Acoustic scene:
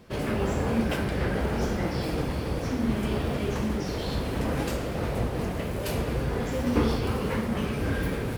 subway station